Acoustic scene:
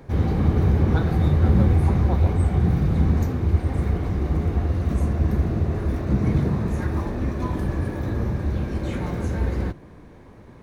subway